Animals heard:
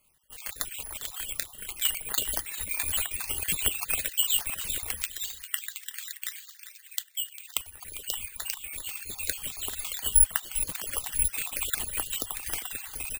Hawaii Amakihi, Red-billed Leiothrix